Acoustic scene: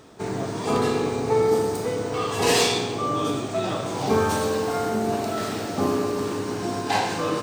cafe